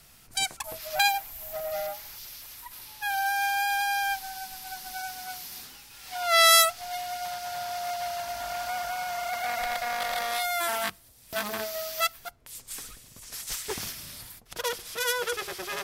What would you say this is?
Weird Balloon Sounds
Letting out air out of a balloon. It screams and whines but that's how things are going to be.
vibration, blow, rubber, fly, air, away, balloon-flying, air-flow, balloon, fart, empty, flying-away, blowing, flying, zoom-h2